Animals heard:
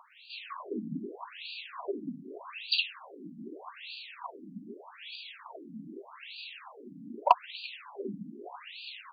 Cinnamon Bracken-Warbler